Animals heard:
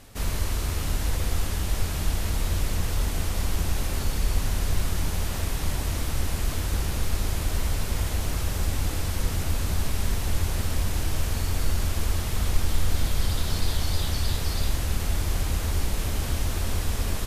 Black-throated Green Warbler, Ovenbird